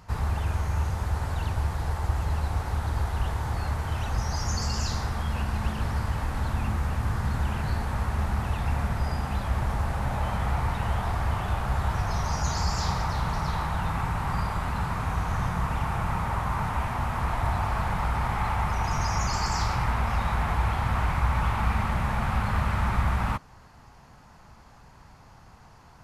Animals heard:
Chestnut-sided Warbler, Ovenbird, Red-eyed Vireo